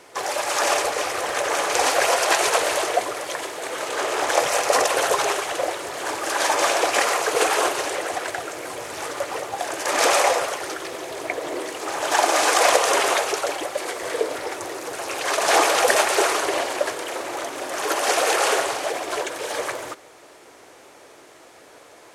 LS100051-Elbe-boat-passing-EQ
Field-recording of the river Elbe, near Blankenese: a big boat passes by from the left to the right, making more waves hitting the shore.
Recorded with an Olympus LS-10, EQ-filtered (mainly low cut, high cut to reduce noise) in Logic Pro 9
field-recording, filmsoundhamburg, hamburg, river, water